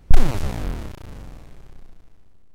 Generated KLSTRBAS 8
Generated with KLSTRBAS in Audacity.